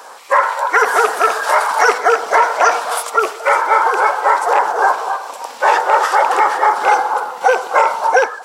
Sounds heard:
bark, dog, domestic animals and pets, animal